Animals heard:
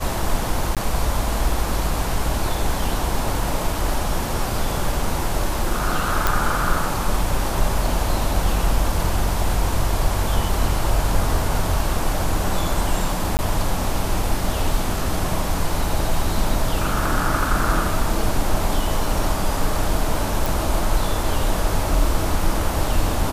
Blackburnian Warbler, Blue-headed Vireo, Hairy Woodpecker